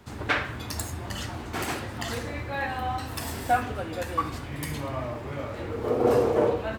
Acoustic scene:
restaurant